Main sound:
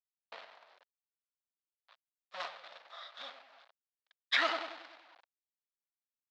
sneeze